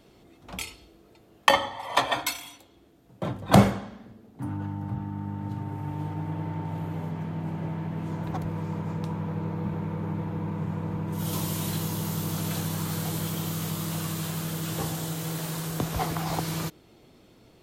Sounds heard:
cutlery dishes, microwave, running water